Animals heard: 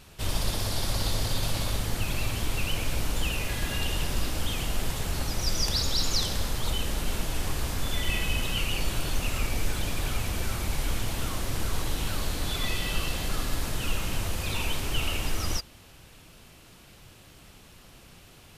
American Robin, Chestnut-sided Warbler, Golden-crowned Kinglet, Red Squirrel, Red-eyed Vireo, Wood Thrush